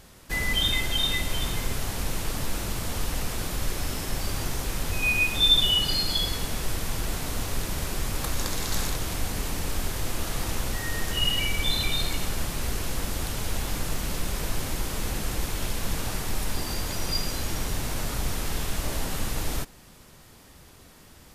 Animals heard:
Black-throated Green Warbler, Hermit Thrush